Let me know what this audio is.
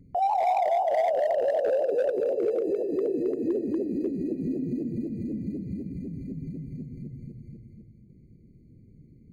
drop sinus 800 100 reverb
Ideal for making house music
Created with audacity and a bunch of plugins
ping, house, fx, acid, quality